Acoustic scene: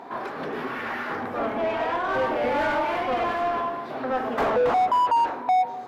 cafe